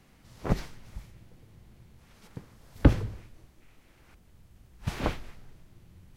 Stupid Falls
I put the recorder on the ground and dropped my body on the carpet, only the last one hurt. It was fun, you should try it too!
Made for an open source game sounds request.
This recording was made with a Zoom H2.